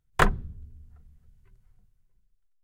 Bassdrum Clack Noise 1
A noise I made with a bassdrum. Recorded in stereo with RODE NT4 + ZOOM H4.
skin, bassdrum, clack, bass, smack, kick, hit